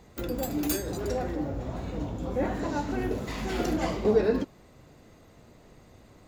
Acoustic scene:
restaurant